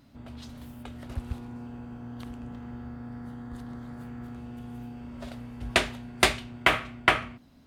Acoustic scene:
kitchen